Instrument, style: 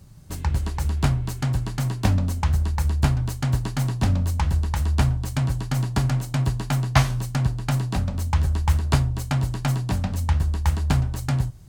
drum kit, latin